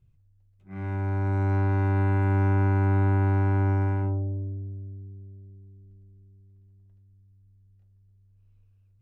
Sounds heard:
bowed string instrument, musical instrument, music